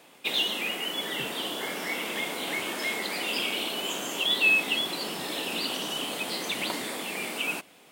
Hungary Meadow Morning Birds
Field Recording. Morning birds and crickets around me in the meadow. Recorded with handheld Tascam DR-40